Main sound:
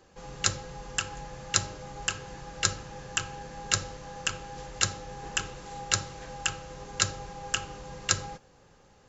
valve